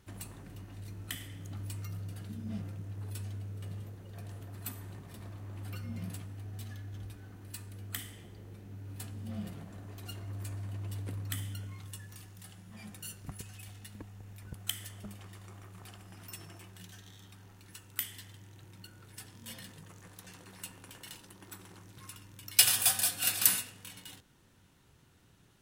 Incredible Machine Sound / Atmo / Squeks / Robot
A Machine created by an artist recorded for five minutes.,